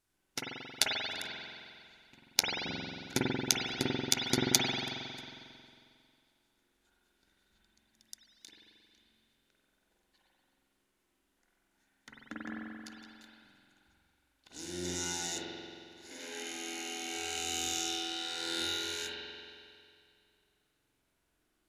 Playing with an electromotor close to the mic